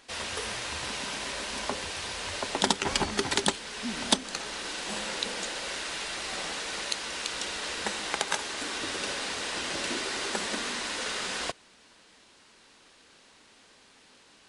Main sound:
sewing machine